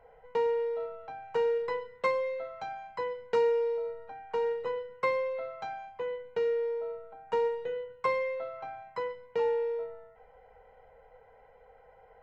Song4 PIANO Do 4:4 80bpms
80, beat, blues, bpm, Chord, Do, HearHear, loop, Piano, rythm